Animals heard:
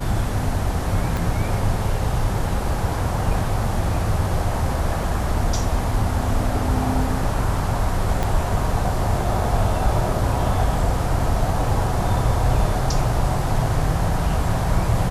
Common Yellowthroat